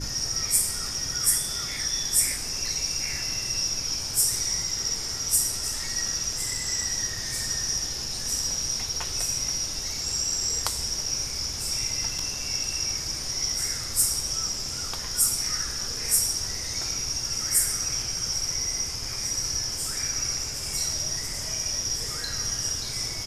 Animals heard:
Black-faced Antthrush, Collared Trogon, Gray Antbird, Hauxwell's Thrush, Plain-winged Antshrike, Plumbeous Pigeon, Screaming Piha, unidentified bird